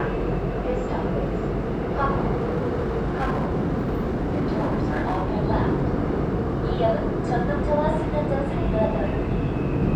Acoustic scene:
subway